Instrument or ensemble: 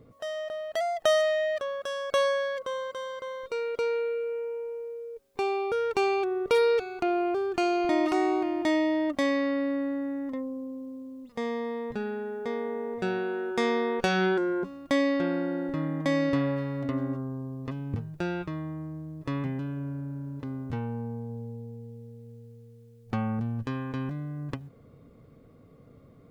acoustic guitar